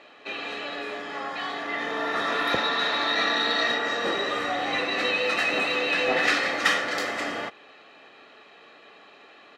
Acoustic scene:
cafe